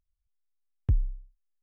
Kick Drum C0
Basic kick Drum
Basic, Drum, Kick, one, sample, shot